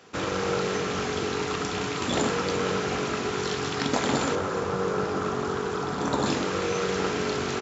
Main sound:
pump